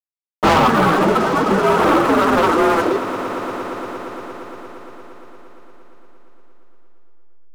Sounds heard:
fart